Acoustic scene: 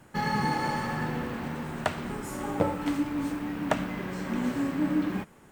cafe